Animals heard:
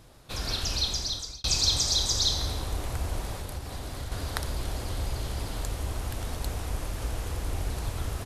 Great Crested Flycatcher, Ovenbird